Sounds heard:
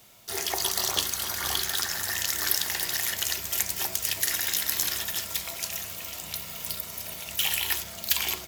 running water